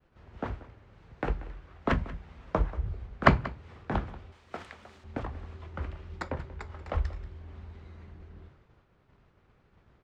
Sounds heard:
footsteps